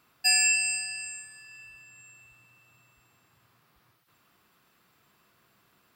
Soft wrench hit F#3
Recorded with DPA 4021.
A chrome wrench/spanner tuned to a F#3.
ring, percussive, Wrench, high, spanner, harmonics, chrome, hit, tonal, dissonant, metal